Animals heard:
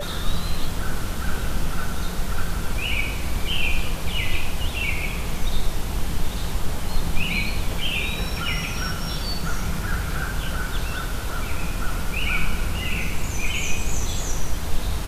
American Crow, American Robin, Black-and-white Warbler, Black-throated Green Warbler, Eastern Wood pewee, Scarlet Tanager